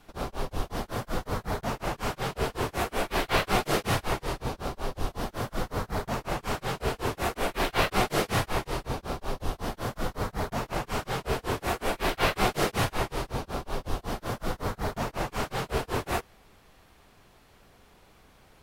Rhythm sencer
noise, rhythm, sound, train